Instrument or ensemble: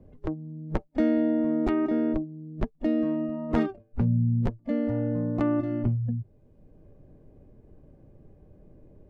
acoustic guitar